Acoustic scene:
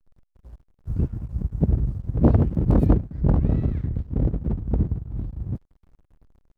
park